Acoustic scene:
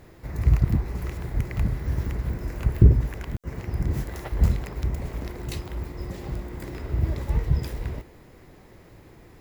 residential area